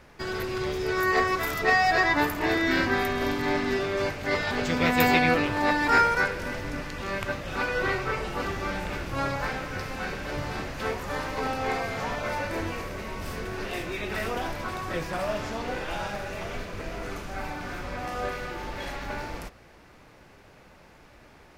streetnoise.acordion
Binaural recording done (as I walked) of pedestrian-only streetnoise,
with a glass breaking, a musician playing the accordion, then thanking
someone that passes by. Voices.
Done with a pair of in-ear Soundman OKM microphones / ruido de calle peatonal, con un vaso que se rompe, un musico callejero que toca el acordeon y da las gracias a alguien que pasa. Voces. Grabacion binaural hecha (mientras andaba) con un par de microfonos Soundman OKM puestos en las orejas